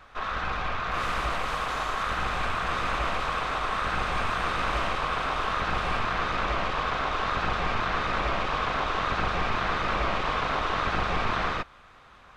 Chasing monster
sounds of something paranormal chasing.